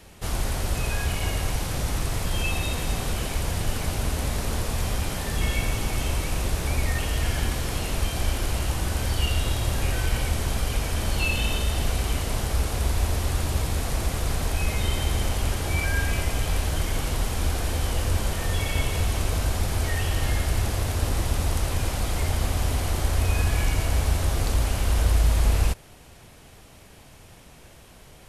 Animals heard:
Wood Thrush